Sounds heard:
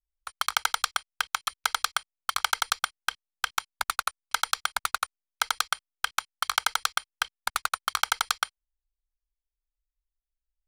typing, domestic sounds and home sounds